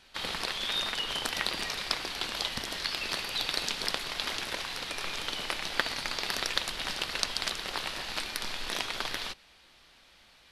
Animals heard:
Apapane